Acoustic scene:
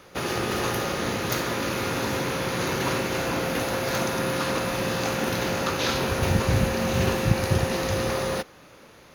residential area